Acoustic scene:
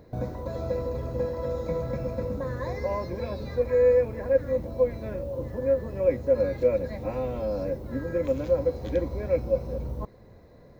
car